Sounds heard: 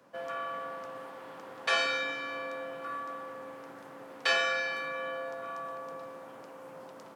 church bell, bell